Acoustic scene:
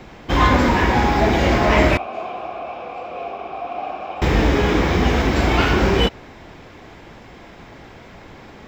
cafe